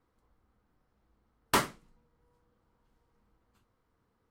balloon pop 01
balloon, bang, explode, pin, pop